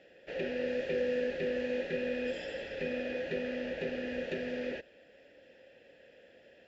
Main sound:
slide rail